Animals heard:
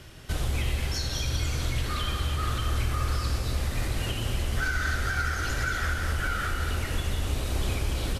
American Crow, Gray Catbird